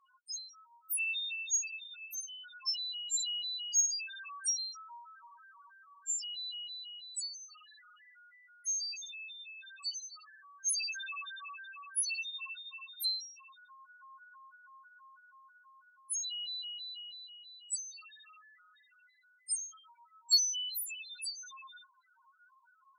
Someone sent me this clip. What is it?
Various Sounds of a glockenspiels and jingle bells made by dusan Petko from Slovakia. Recorded in his workroom. Zoom H1.
slovakia, jingle-bells